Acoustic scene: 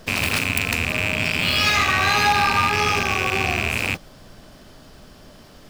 cafe